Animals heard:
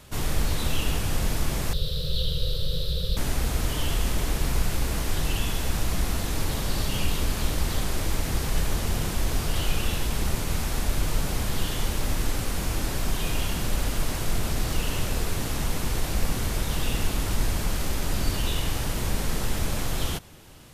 Red-eyed Vireo